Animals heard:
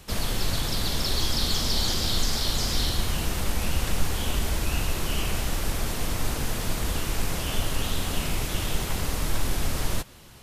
Ovenbird, Scarlet Tanager